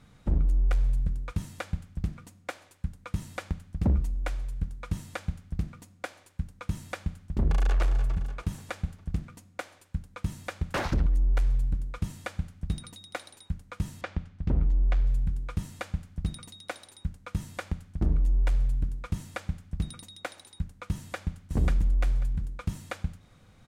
sped up break using sounds from this website